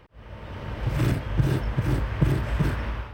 Me scratching the bus stop bench. Faded in and out.
:D